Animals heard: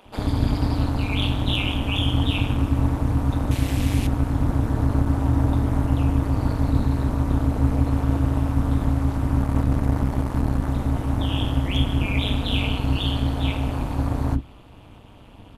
Hairy Woodpecker, Scarlet Tanager